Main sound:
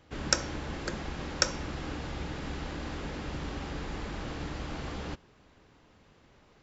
valve